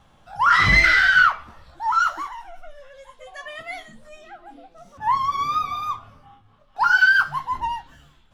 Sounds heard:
screaming, human voice